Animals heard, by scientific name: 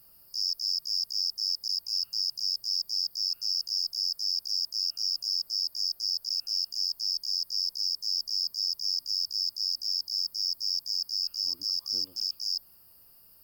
Eumodicogryllus bordigalensis